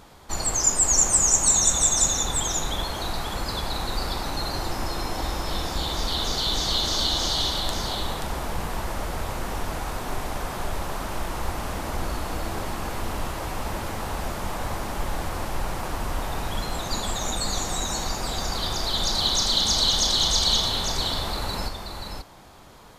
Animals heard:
Black-and-white Warbler, Black-throated Green Warbler, Ovenbird, Winter Wren